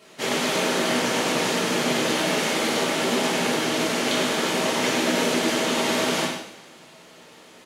20110804 river.close.18
close take of a stream. Recorded near Brieva de Cameros (Logrono, Spain). Shure WL183, Fel Preamp, PCM M10 recorder